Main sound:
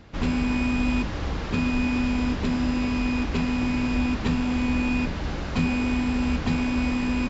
slide rail